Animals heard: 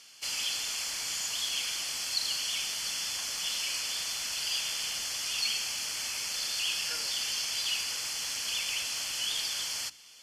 Black-throated Green Warbler, Blue-headed Vireo, Red-eyed Vireo